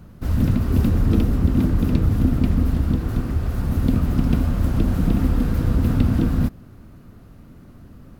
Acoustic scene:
bus